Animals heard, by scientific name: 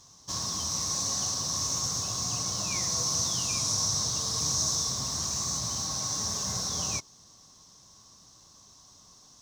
Magicicada tredecim